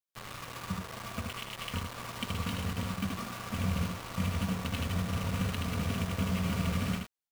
WD JD - 7200rpm - FDB
A Western Digital hard drive manufactured in 2005 close up; spin up, writing, spin down. (wd1600jd)
disk, drive, hard, hdd, machine, motor, rattle